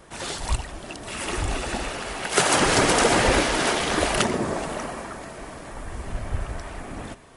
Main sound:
waves